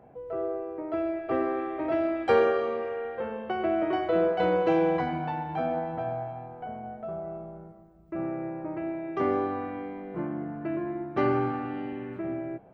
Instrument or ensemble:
solo piano